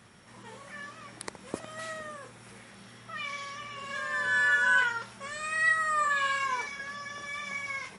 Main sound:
cat meow